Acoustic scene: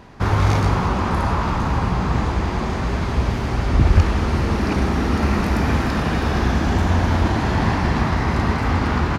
residential area